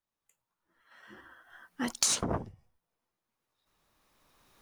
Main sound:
sneeze